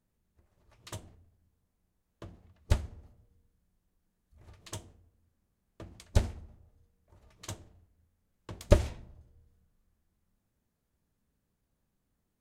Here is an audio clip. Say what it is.
Multiple takes on opening and closing an oven door.
A pair of Sennheiser ME64s into a Tascam DR40.
close, closing, door, open, opening, oven